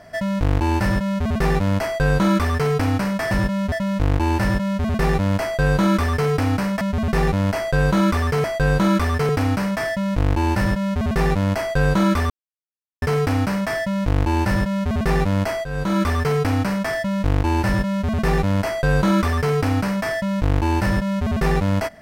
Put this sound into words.
8-bit heaven
so i made this pretty cool chiptune in modded beepbox (Windows 93) you can use this if you want to
8-bit, 8bit, arcade, chiptune, game, music, original, retro, video-game, videogame